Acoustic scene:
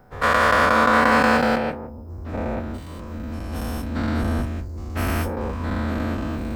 kitchen